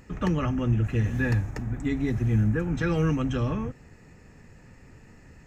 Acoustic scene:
car